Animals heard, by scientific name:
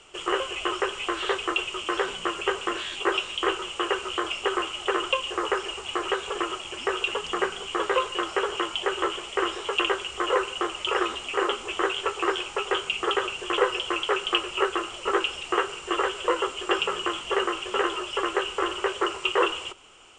Boana faber, Physalaemus cuvieri, Scinax perereca, Sphaenorhynchus surdus